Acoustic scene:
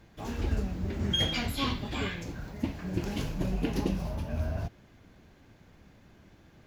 bus